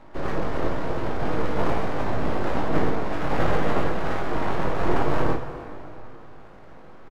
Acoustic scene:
subway